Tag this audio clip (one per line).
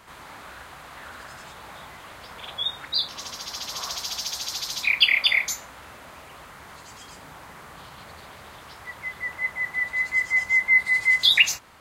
binaural
bird
birdsong
environmental-sounds-research
field-recording
nachtigall
nature
nightingale